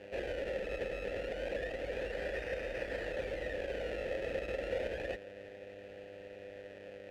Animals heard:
American Robin